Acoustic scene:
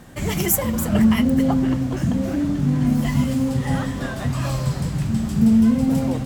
park